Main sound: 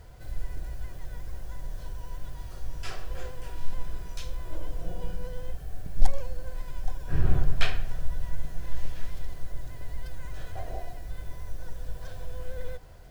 mosquito